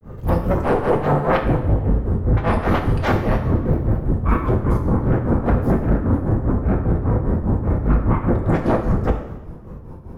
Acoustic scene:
car